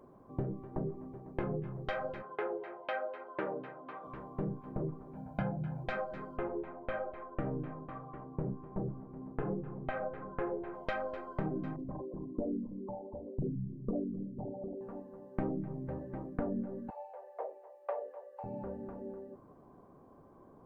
Easy techno 1
Simply techno synth, sounds loop, for your action game projects.